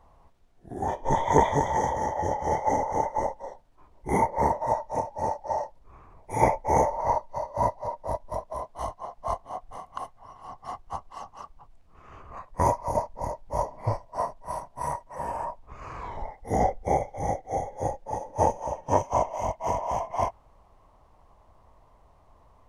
Monstrous Laugh
creepy, disturbing, evil, evil-laugh, evil-laughing, ghostly, haunting, horror, laughing, scary, scary-laugh, villain-laugh